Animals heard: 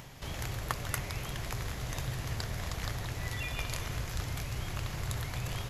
Northern Cardinal, Wood Thrush